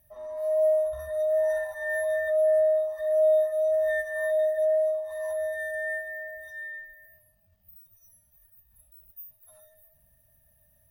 Tono Corto agudo 13sec
bohemia glass glasses wine flute violin jangle tinkle clank cling clang clink chink ring
clang, glass, jangle, clink, glasses, cling, wine, flute, bohemia, violin, tinkle, ring, chink, clank